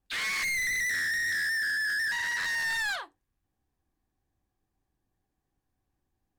screaming woman horrorIII
Woman screaming (horror)